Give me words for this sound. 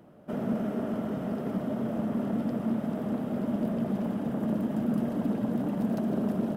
Electric kettle boiling water